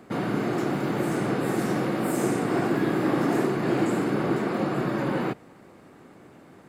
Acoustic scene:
subway